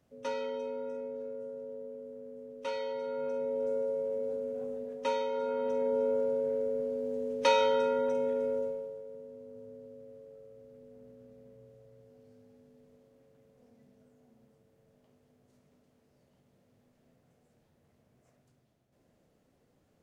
bells pselva 1
Church bells from Port de la Selva (village near Cadaqués, Catalonia). Time: 20 hours. Recorded with MD Sony MZ-R30 & ECM-929LT microphone.